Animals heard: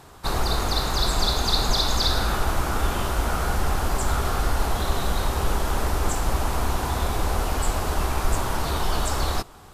American Crow, Ovenbird, Red-eyed Vireo